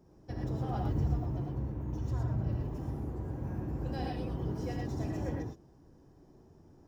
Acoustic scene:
car